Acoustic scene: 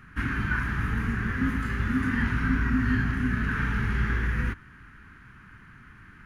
crowded indoor